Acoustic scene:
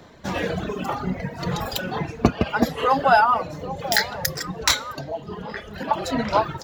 crowded indoor